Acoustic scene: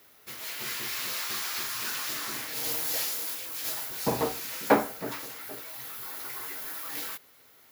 restroom